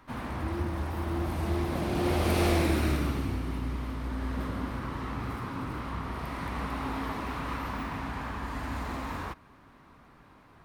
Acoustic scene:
street